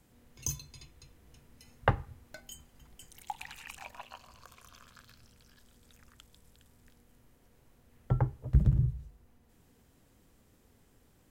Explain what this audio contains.
Sound of people eating dinner, a few seconds in a drink is poured. Great paired with Walla Walla for restaurant ambience or two people eating dinner.
bar, clinking, date, Dinner, dishes, drink, drinking, eating, pouring, pub, restaurant